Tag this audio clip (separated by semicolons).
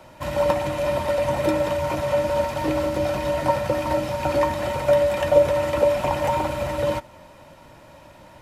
soundscape; water; ambiance; ambient; ambience; field-recording; tone; atmosphere; pipe; chill